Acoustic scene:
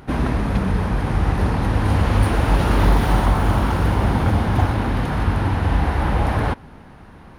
street